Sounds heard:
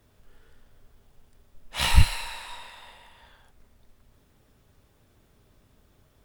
breathing, respiratory sounds